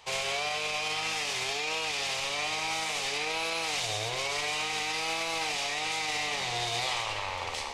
Brushcutter in action
As I walked through the woods, I heard a brushcutter, and when I got closer I recorded some of the sound.
Equipment used
Recorder Zoom H4n pro
Microphone Sennheiser shotgun MKE 600
Triton Audio FetHead(no phantom thru)
Rycote Classic-softie windscreen
Wavelab
brush, brushcutter, brush-saw, bensin, string-trimmer, graas, forestry, machine, string, saw, busch-wood, forest-machine